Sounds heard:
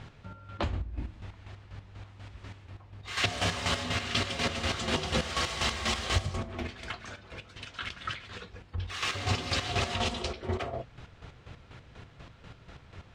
microwave, running water